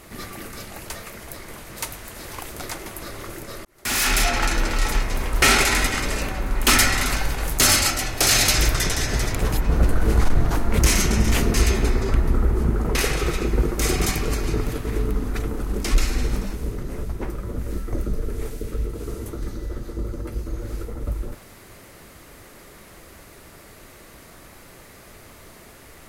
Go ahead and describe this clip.
Sonic Postcard AMSP Mebi Yesica
CityRings, SonicPostcard, Spain